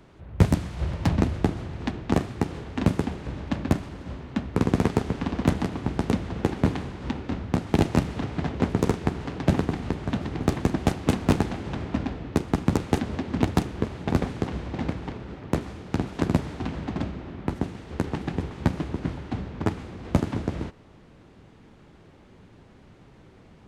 Fireworks - Ariccia
From the window of a house that overlooks the side of the bridge, you can hear the fireworks launched from the plain of Vallericcia one side, while on the other they create a counterpoint with the echo of the fires themselves, slamming on the bridge and between its arches. Recorded with Zoom H4n and Schoeps microphones in ORTF technique.
Dalla finestra di una casa che affaccia sul lato del ponte, si possono ascoltare i fuochi d'artificio lanciati dalla piana di Vallericcia da un lato, mentre dall'altro creano un contrappunto con l'eco dei fuochi stessi, che sbatte sul ponte e tra le sue arcate. Registrato con Zoom H4n e microfoni Schoeps con tecnica ORTF.
delay, paesaggio-sonoro, eco, fuochi-artificiali, fireworks, soundscape